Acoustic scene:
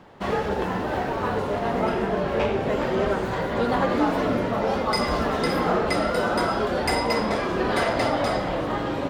crowded indoor